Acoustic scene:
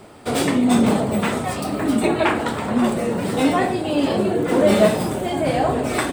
restaurant